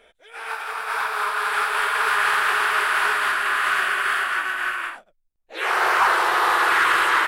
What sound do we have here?
A cyber version of jorickhoofd's scream of frustration 2 sound. Edited with Audacity.
Screams of frustration 2 by jorickhoofd
Plaintext:
HTML:
shouting, rage, voice, mad, cyborg, frustration, crazy, anger, insane, shout, scream